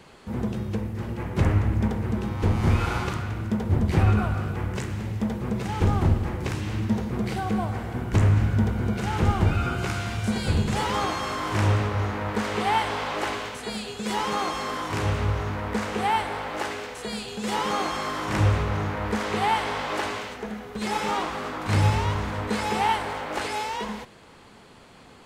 NOPE (MOVIE TRAILER SCORE)
Nope movie trailer score composed by me "Maurice YoungBlaze Clopton"
movie, cinema, trailer